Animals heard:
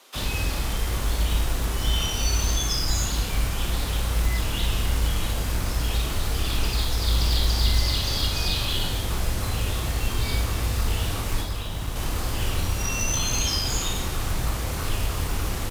Black-throated Green Warbler, Hermit Thrush, Ovenbird, Red-eyed Vireo